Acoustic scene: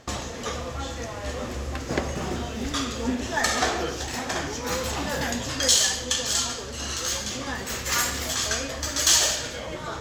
crowded indoor